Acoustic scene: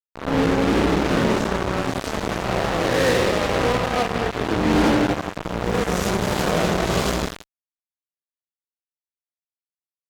crowded indoor